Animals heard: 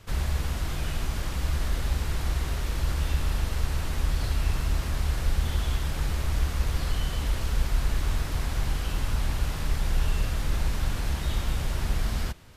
Red-eyed Vireo